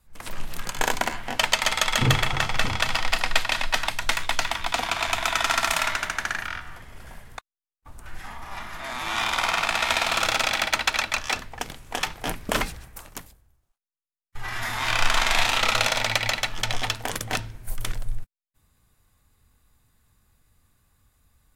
Creaky Door - Unprocessed
The sound of a creaky door, recorded with my Zoom H5.
ambiance, creepy, dark, door, eerie, field-recording, gate, goth, gothic, Halloween, haunted, horror, house, macabre, movie, sinister, spooky, stock, terror